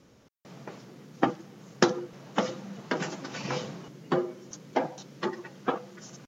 Footsteps on stairs 01
Walking up and down metal stairs.